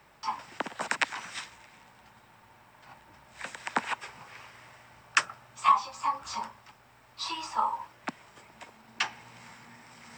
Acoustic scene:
elevator